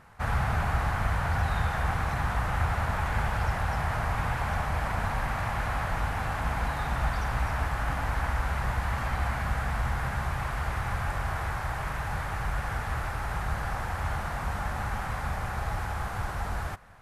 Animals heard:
Red-winged Blackbird